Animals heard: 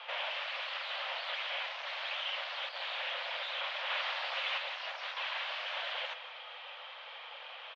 Brimstone Canary